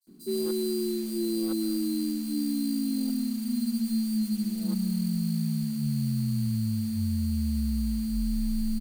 This sound is made with Csound. I used 5 instruments on it:
- White noise that change from L channel to R channel
- 2 sinewaves that make a glissando
- Another sinewave that does a crescendo
Crescendo, csound, Dsikin, Glissando, Panoramizacion, Whitenoise